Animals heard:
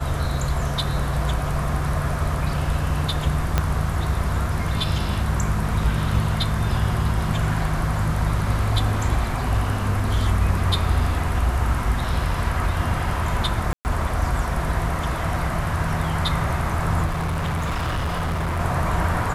Common Grackle, Northern Cardinal, Red-winged Blackbird, Song Sparrow